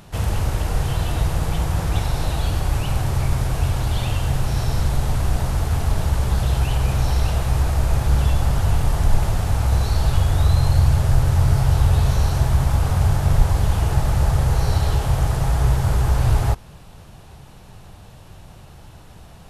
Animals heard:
Eastern Wood-Pewee, Great Crested Flycatcher, Red-eyed Vireo